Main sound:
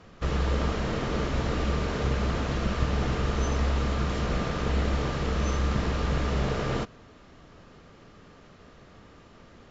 fan